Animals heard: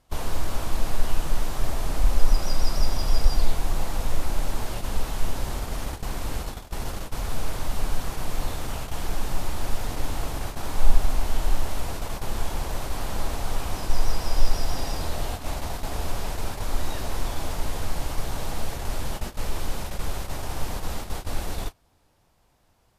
Blue Jay, Blue-headed Vireo, Yellow-rumped Warbler